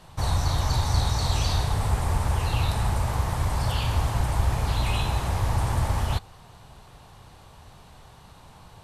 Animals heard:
Ovenbird, Red-eyed Vireo